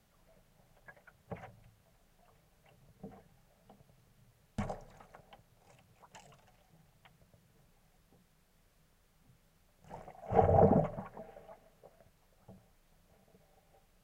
I recorded sounds from a bathtub in a studio at school both beneath and above the surface at the same time using some hydrophones and some condenser mics (I think I used a pair of Rode NT5s).
This sound and the other sound in this pack are recorded simultaneously and can be used in combination, which makes it easy to make your own mix of them.